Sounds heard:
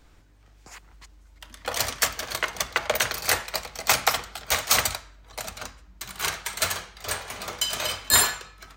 cutlery dishes